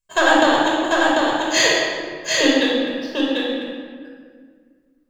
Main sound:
laughter